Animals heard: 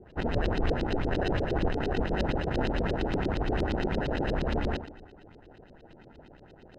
Red-winged Blackbird